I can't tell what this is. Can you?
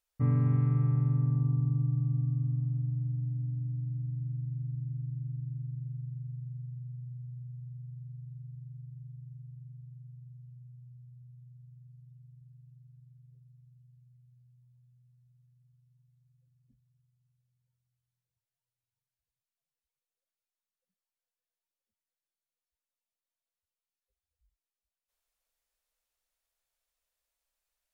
G full up
Standard open G Major chord. Up strum. If any of these samples have any errors or faults, please tell me.
clean, guitar